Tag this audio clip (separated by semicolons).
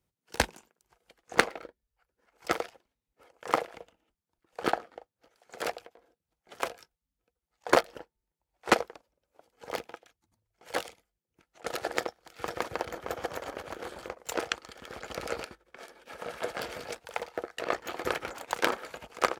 rummage; clatter